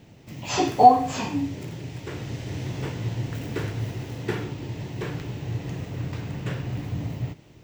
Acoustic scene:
elevator